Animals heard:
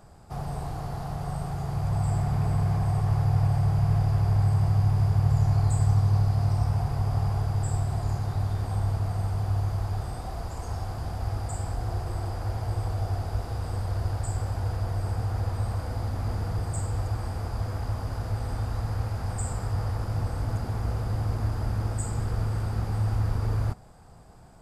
unidentified bird